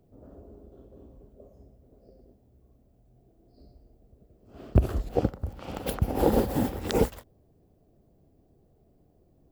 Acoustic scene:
elevator